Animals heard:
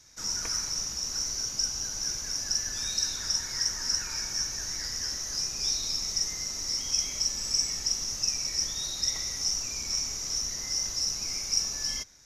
Buff-throated Woodcreeper, Hauxwell's Thrush, Piratic Flycatcher, Thrush-like Wren